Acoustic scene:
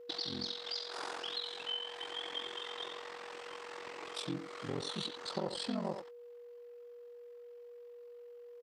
park